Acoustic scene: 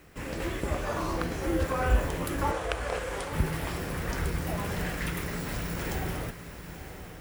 crowded indoor